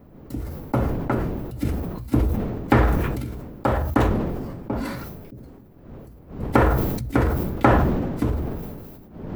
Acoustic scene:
kitchen